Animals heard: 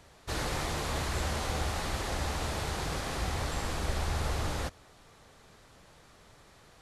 Black-capped Chickadee